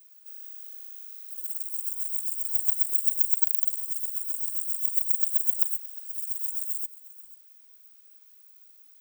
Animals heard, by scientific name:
Parnassiana coracis